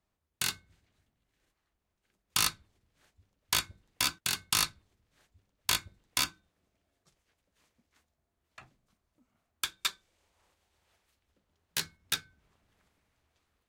Mutteri, vääntö kiinni ja auki / A rusty nut, twisting a nut, tightening and screwing loose, metal creaking and squeaking, a close sound, interior
Ruosteinen mutteri, kiristetään kiinni, ruuvataan auki, narinaa ja vinkumista. Lähiääni. Sisä.
Paikka/Place: Suomi / Finland / Vihti, Palajärvi
Aika/Date: 04.12 1995
Creak, Field-recording, Finland, Finnish-Broadcasting-Company, Interior, Iron, Metal, Metalli, Mutteri, Narista, Nut, Rauta, Ruuvata, Screw, Soundfx, Squeak, Suomi, Tehosteet, Vinkua, Yle, Yleisradio